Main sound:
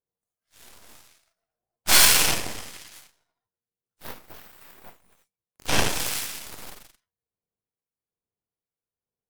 sigh